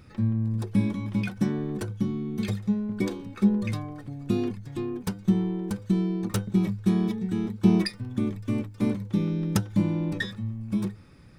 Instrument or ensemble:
acoustic guitar